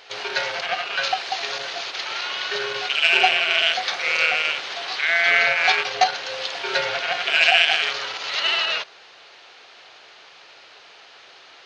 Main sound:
sheep or goat bleat